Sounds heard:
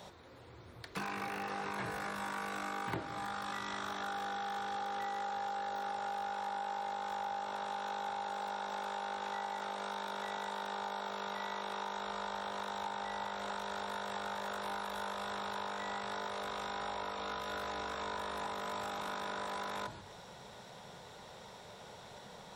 coffee machine, microwave